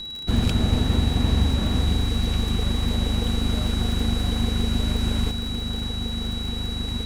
110803-load in lillevorde1
03.08.2011: fourth day of the research project about truck drivers culture. Lillevorde in Denmark. In the field. Sound of loading truck with blackcurrant.
denmark, field, field-recording, forklift, lillevorde, load, loading, noise, tractor, truck